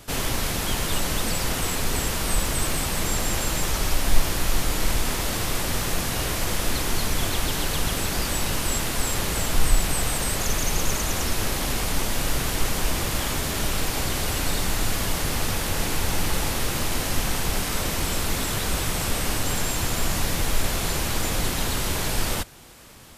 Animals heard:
Golden-crowned Kinglet